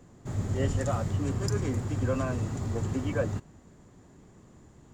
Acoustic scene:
car